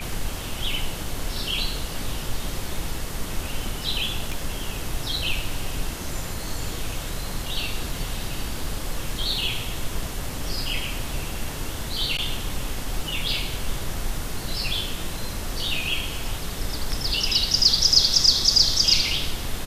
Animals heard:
Blackburnian Warbler, Eastern Wood pewee, Ovenbird, Red-eyed Vireo